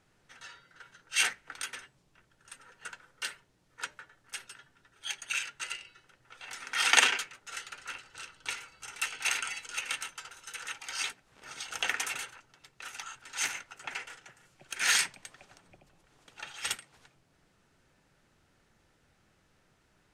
Cloths hangers closet
Clothing on hangers. Hangers rattling and sliding.
closet, hangers, rattling, sliding